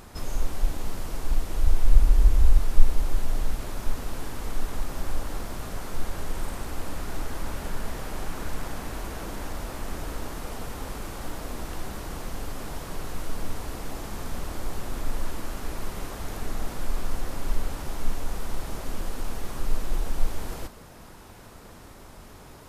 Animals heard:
Black-throated Green Warbler